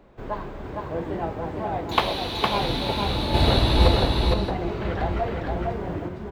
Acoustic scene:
subway